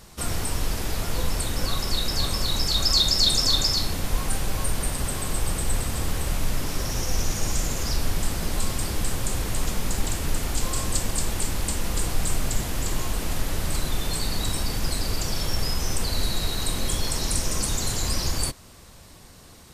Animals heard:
Canada Geese, Northern Parula, Ovenbird, Unknown Mammal, Winter Wren